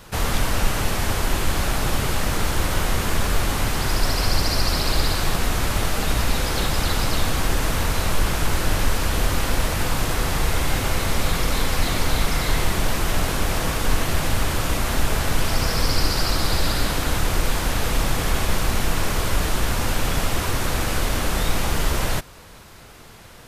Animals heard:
Ovenbird, Pine Warbler